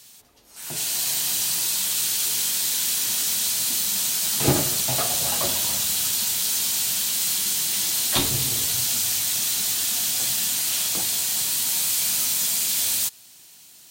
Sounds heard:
running water